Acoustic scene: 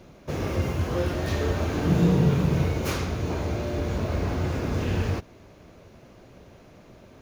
restaurant